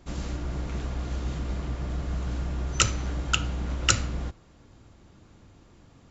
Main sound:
valve